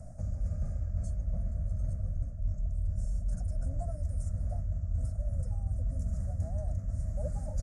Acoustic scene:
car